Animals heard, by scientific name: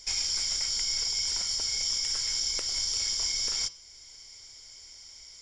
Physalaemus marmoratus